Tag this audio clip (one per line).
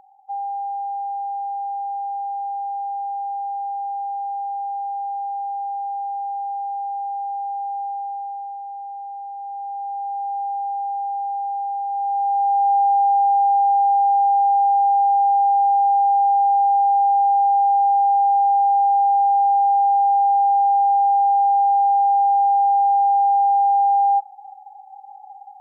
electric
sound
synthetic